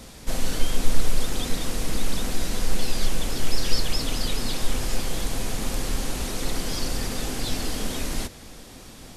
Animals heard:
Hawaii Amakihi, Warbling White-eye